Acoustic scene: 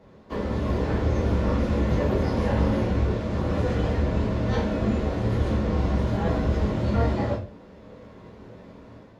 subway